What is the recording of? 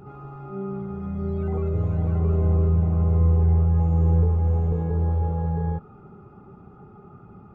slow atmosphere 4
A tense atmosphere of synth, organ, and bell like sounds. Could be used as a background or intro. Part of my Atmospheres and Soundscapes 2 pack which consists of sounds designed for use in music projects or as backgrounds intros and soundscapes for film and games.